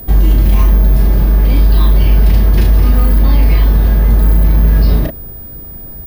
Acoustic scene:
bus